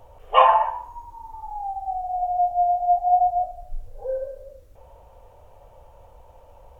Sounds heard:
dog, domestic animals and pets, animal